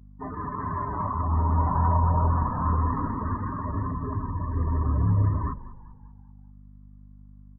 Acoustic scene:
street